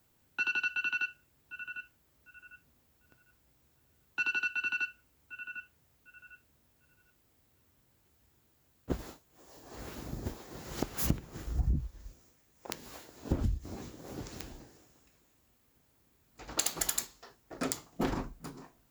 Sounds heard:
phone ringing, window open close